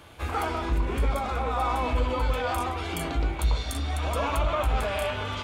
domingo familiar por la educacion 01 - quien mato a gaete
quien mato a gaete - mauricio redoles